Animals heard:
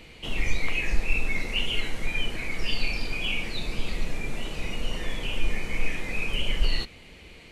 Red-billed Leiothrix